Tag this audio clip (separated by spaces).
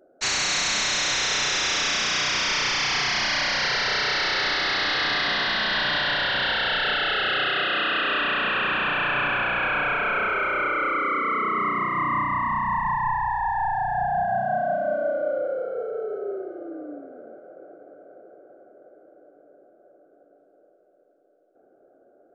fm pulses effect space electronic synth